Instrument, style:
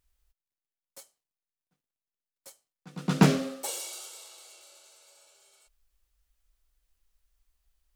drum kit, country